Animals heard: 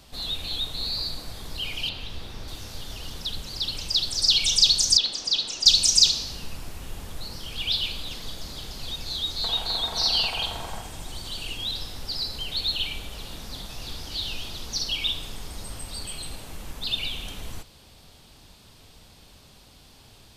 Black-throated Blue Warbler, Blackpoll Warbler, Hairy Woodpecker, Ovenbird, Red-eyed Vireo, Tennessee Warbler